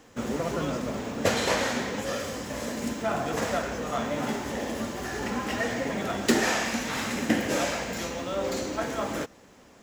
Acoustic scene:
restaurant